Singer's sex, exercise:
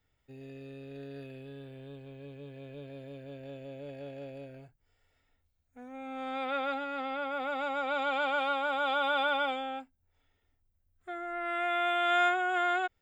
male, long tones